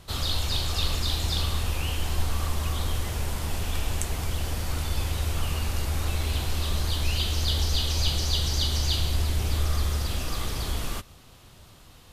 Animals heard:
Common Raven, Great Crested Flycatcher, Ovenbird, Red-eyed Vireo